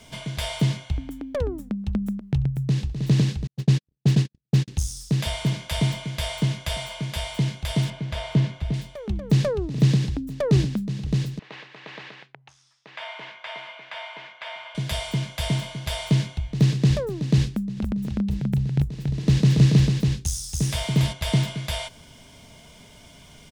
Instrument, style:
drum kit, afrocuban